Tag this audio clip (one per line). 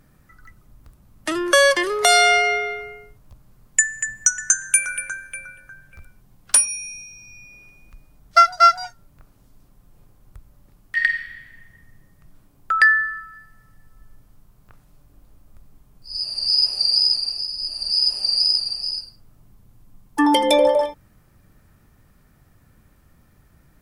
ringtone
sms
mobile
cell-phone
alert
message
phone
cell
ring-tone
cellphone
text